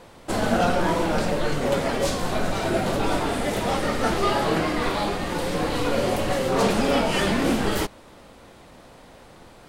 Field recording from Oslo Central Train station 22nd June 2008. Using Zoom H4 recorder with medium gain. Moving slowly around main concourse.
atmosphere, norway, norwegian, oslo, train-station